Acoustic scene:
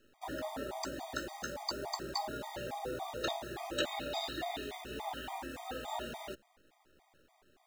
cafe